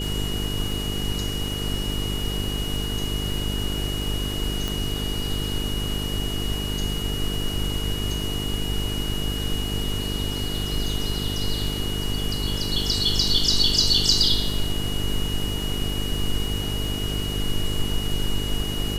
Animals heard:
Blackburnian Warbler, Ovenbird